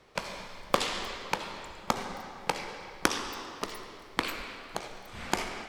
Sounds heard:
walk and footsteps, slam, door, domestic sounds and home sounds